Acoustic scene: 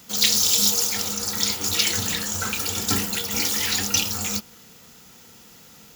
restroom